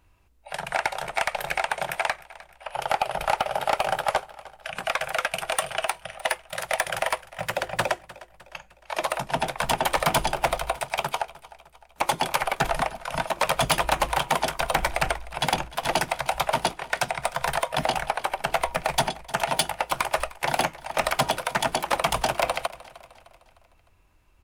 Typing sounds: PC-1600 XT keyboard
Typing test of a PC-1600 keyboard. Switches are (probably) Mitsumi KCM. I have done my best to eliminate the sound of the stabilizer wires but the space bar is difficult and I haven't been able to silence it.
keyboard, keystroke, mechanical, type, typing, vintage